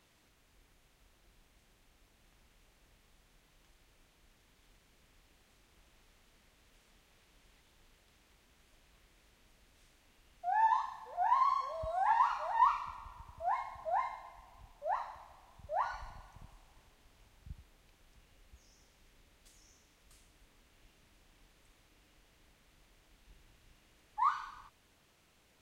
Gibbons-Kao Yai National Park
Family of White-Handed Gibbons, recorded in Kao Yai National Park, Thailand.
Thai, Kao-Yai-National-Park, Kao, Yai, nature, rain, tree, field-recording, Hylobates, gibbon, natural, tropical, primate, ape, hoot, monkey, jungle, beast, tropic, call, Park, Thailand, forest, lar, White-handed-gibbon, National, trek, animal